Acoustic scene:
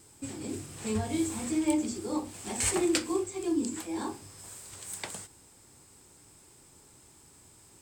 elevator